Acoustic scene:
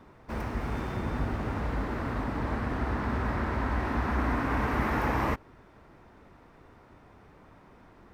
street